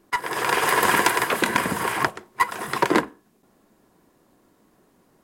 vacuum cleaner cable retracts